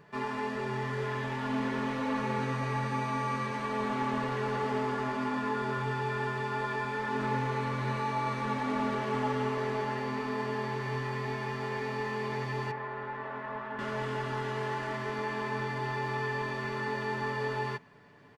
dly saw1
heavily processed sounds form the symbiotic waves module by pittsburgh modular. Filtered through the Intellijel Atlantis Filter. Effects were minifooger chorus and occasionally strymon delay or flint. The name give a hint which oscillator model and processor were used.
analogues, waves, modular, hybrid, paradise, atmospheric, pittsburgh, analog, eurorack